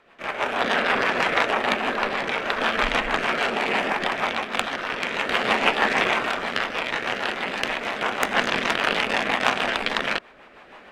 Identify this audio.
Lots of marbles.